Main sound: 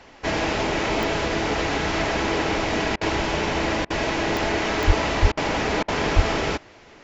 fan